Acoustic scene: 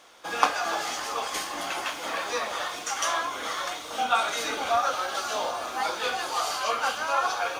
restaurant